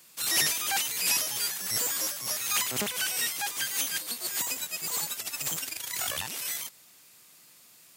Genetic programming of sound synthesis building blocks in ScalaCollider, successively applying a parametric stereo expansion.